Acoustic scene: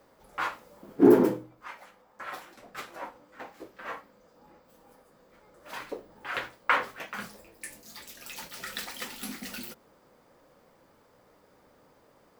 restroom